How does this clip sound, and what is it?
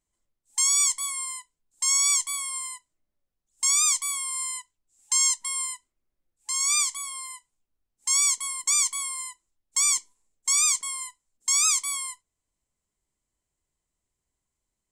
ruber duck big 1
squeek, duck, rubber